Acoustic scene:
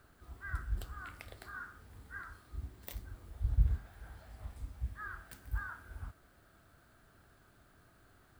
park